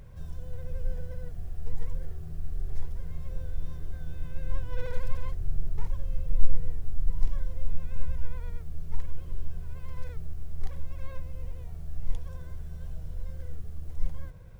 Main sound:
mosquito